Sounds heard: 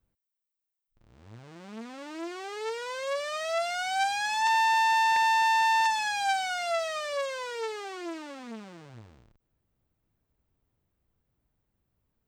alarm